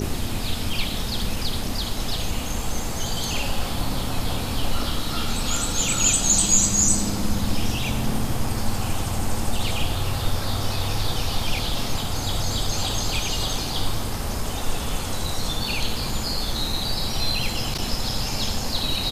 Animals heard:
American Crow, Black-and-white Warbler, Ovenbird, Red-eyed Vireo, Tennessee Warbler, Winter Wren, Yellow Warbler